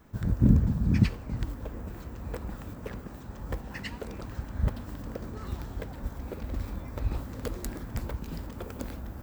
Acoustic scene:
park